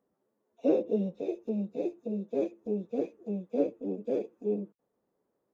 Cat Pant
Sound of a panting cat.
cat, panting, tired